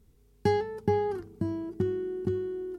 Few sounds and riffs recorded by me on Acoustic guitar